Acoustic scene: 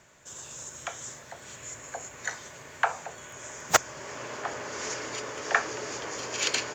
kitchen